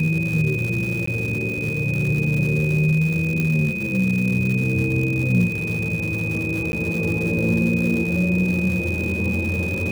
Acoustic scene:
car